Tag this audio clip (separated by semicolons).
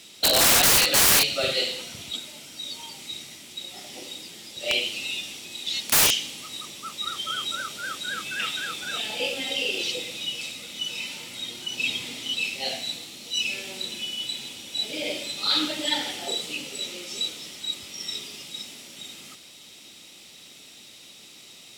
humming; coimbatore; terrace; birds; ambience; traffic